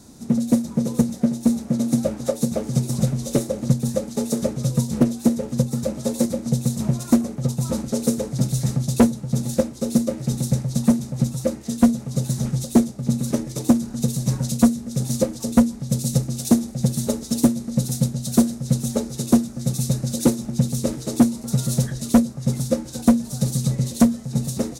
Garifuna Drumming 2, Placencia, Belize